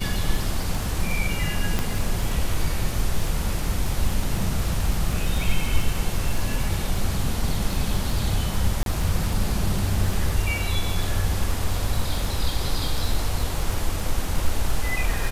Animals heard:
Common Yellowthroat, Hermit Thrush, Ovenbird, Wood Thrush